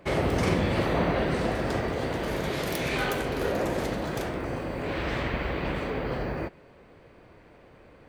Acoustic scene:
subway station